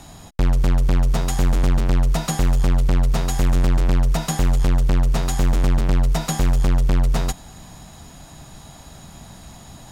DT Record002
D-Lusion DRUMKiT.
break, drums, industrial, loop